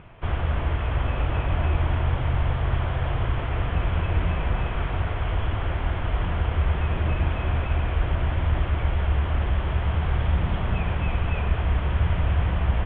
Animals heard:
Tufted Titmouse